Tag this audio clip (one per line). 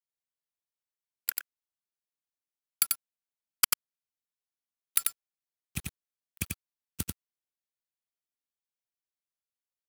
clipper
lighter